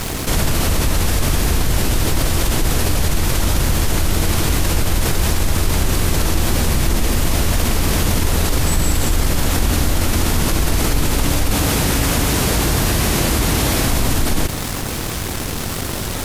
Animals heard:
Golden-crowned Kinglet